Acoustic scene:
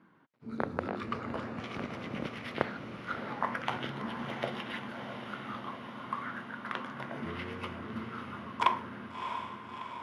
restroom